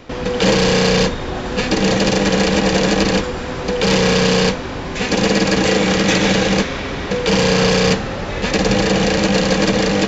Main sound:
slide rail